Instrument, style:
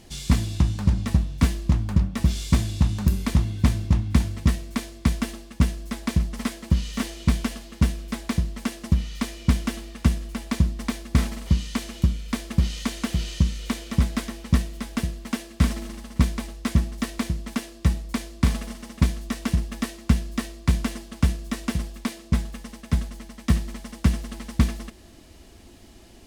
drum kit, jazz